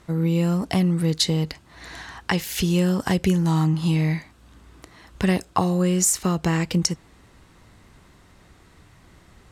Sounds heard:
female speech and woman speaking, speech, human voice